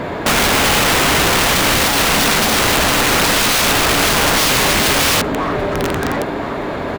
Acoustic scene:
bus